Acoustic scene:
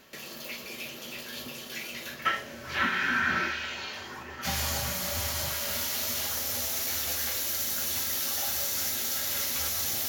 restroom